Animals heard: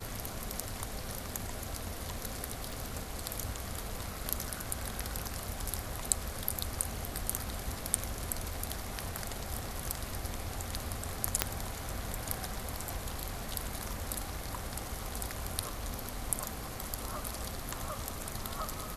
Canada Goose